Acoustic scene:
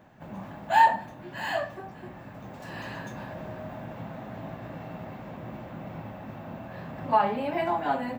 elevator